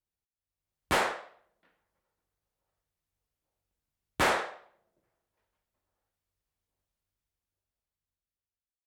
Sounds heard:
gunshot and gunfire, explosion